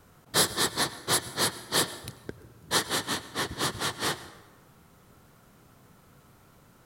Sniffing Schnüffeln
Courious, Nose, Smell, Sniffing, Taste